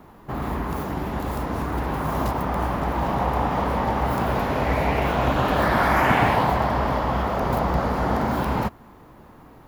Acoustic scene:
street